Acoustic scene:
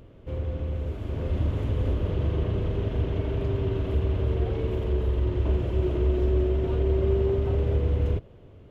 bus